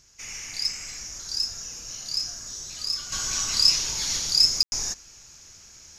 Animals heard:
Cobalt-winged Parakeet, Mealy Parrot, Plumbeous Antbird